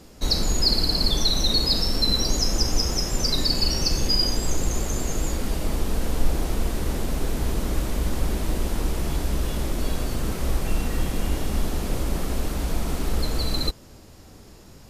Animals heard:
Black-throated Green Warbler, Hermit Thrush, Red-breasted Nuthatch, Winter Wren, Yellow-rumped Warbler